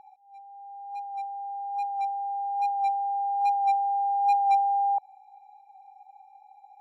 I created a "sinusoïde" sound on Audicity with a frequency of 800 and an amplitude of 0,8. I wanted to keep the "underwater" theme so I tried to make a radar sound that warns the user of something approaching.
To make this sound, I phased it and changed all the settings to make this "biping" noise. Then I normalised it and I put a fade in effect to increase the idea of something coming towards us.
Made with Audacity.
Description de Schaeffer:
V": itération varié
Masse : groupe nodal (plusieurs bips et le bip en fond)
Timbre Harmonique : nerveux, sec, artificiel, synthétique
Grain : Son lisse
Allure : C'est un son continu qui se divise en deux parties : le bip en fond qui est continu, et les petits bips qui sont toniques.
Dynamique : La dynamique affolante, on a un sentiment de proximité grâce au fondu en ouverture. Ce n'est pas agressif mais stimulant.
Profil Mélodique : Variation scalaire avec les différents bips toniques